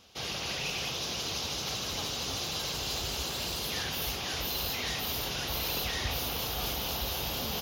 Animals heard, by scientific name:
Meimuna opalifera